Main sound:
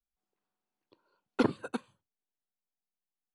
cough